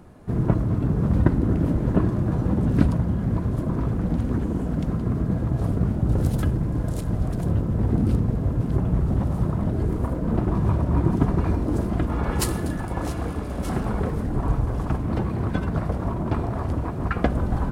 Hand cart on rails
Stereo recording, Tascam DR-40. Location: Patagonian steppe.
desert, rails, cart